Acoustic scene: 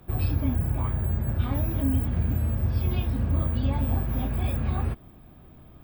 bus